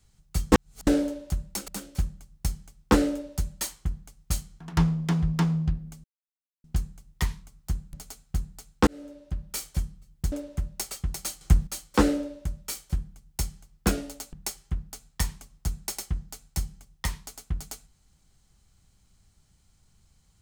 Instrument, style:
drum kit, reggae